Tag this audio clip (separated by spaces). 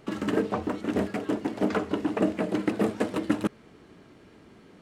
ciptagelar field-recording harvest jawa-barat rural sunda